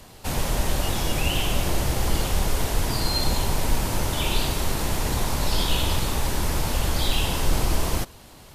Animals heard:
Broad-winged Hawk, Great Crested Flycatcher, Red-eyed Vireo